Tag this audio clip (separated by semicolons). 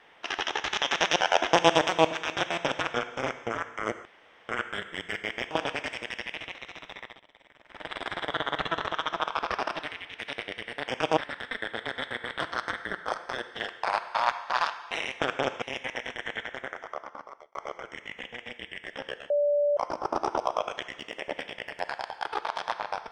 monophonic; 8; scary; monster; creepy; super; voice; creature; sound